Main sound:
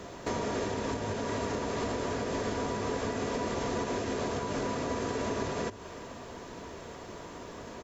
fan